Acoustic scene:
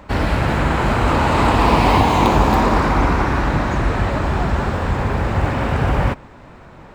street